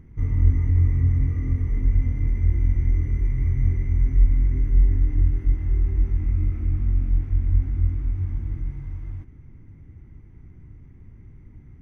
Atmospheric sound for any horror movie or soundtrack.